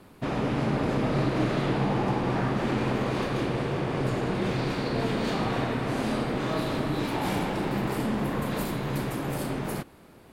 Trains Arriving and Departing (NYC Subway)
Trains arriving and departing. NYC Subway.
*If an MTA announcement is included in this recording, rights to use the announcement portion of this audio may need to be obtained from the MTA and clearance from the individual making the announcement.
nyc, station, subway, new-york, underground, field-recording, train, mta